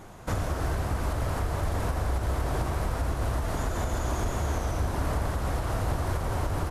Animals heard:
Downy Woodpecker